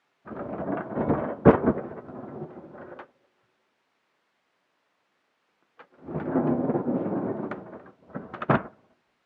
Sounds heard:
sliding door, door, domestic sounds and home sounds